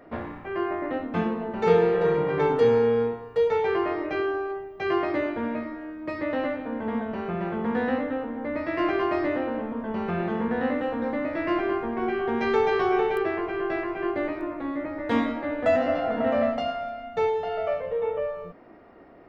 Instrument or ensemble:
solo piano